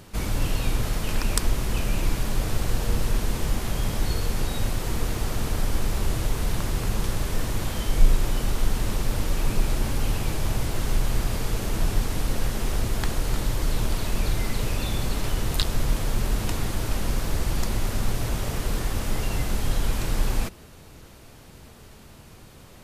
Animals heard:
American Robin, Hermit Thrush, Ovenbird